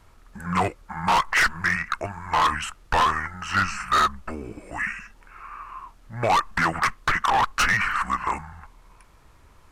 not much meat
2of2
made in Audacity with just a change of pitch
demon, devil, dog, food, humour, satanic, video-game